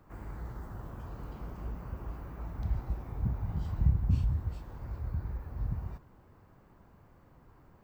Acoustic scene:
residential area